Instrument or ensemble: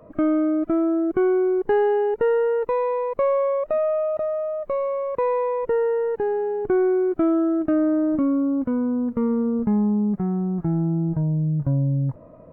electric guitar